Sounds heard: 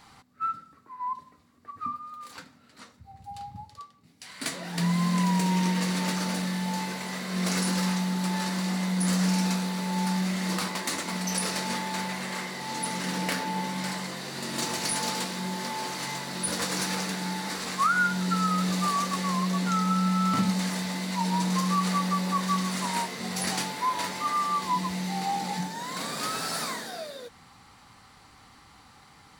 footsteps, vacuum cleaner